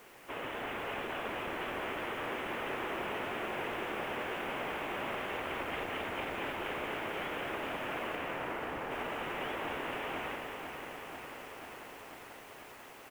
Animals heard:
Hawaii Amakihi, House Finch